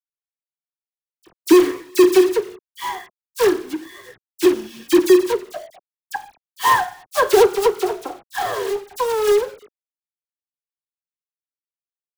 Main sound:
laughter